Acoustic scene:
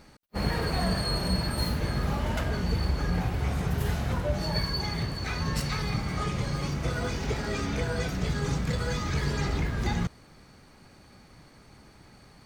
street